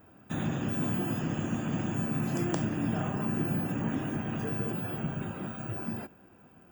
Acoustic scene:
bus